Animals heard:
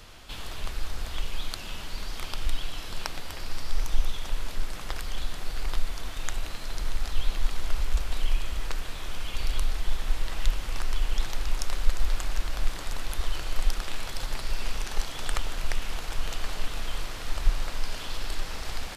Black-throated Blue Warbler, Eastern Wood pewee, Red-eyed Vireo